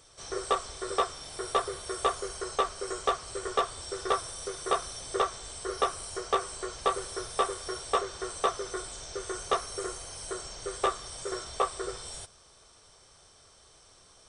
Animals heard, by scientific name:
Boana faber